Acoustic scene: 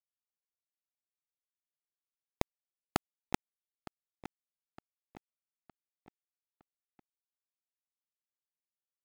bus